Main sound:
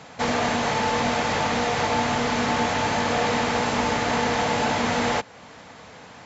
fan